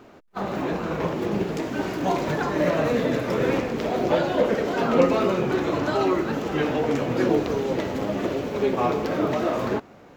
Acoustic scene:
crowded indoor